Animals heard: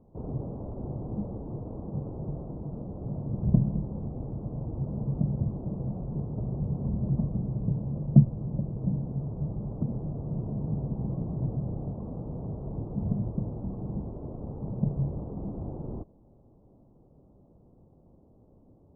Crowned Hornbill